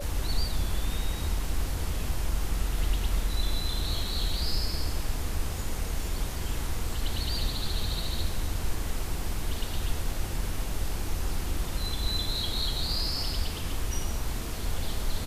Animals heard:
Black-throated Blue Warbler, Blackburnian Warbler, Eastern Wood pewee, Ovenbird, Pine Warbler, Red-eyed Vireo